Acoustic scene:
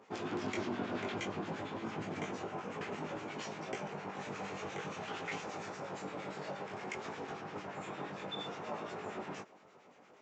bus